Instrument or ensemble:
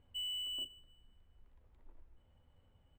accordion